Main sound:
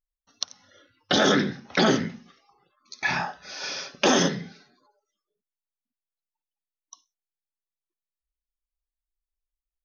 throat clearing